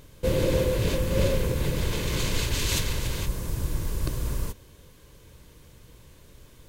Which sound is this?
I'm proud of this single-track sample of myself making wind noises in my room with my AKG. I almost feel like I'm there, if that makes sense.
competition, element, human-sample, wind